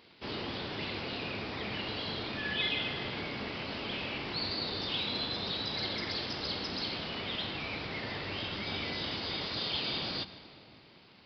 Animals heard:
Black-and-white Warbler, Eastern Wood pewee, Ovenbird, Red-eyed Vireo, Rose-breasted Grosbeak, Wood Thrush